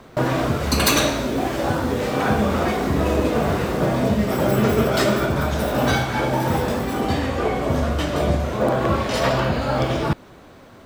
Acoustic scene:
restaurant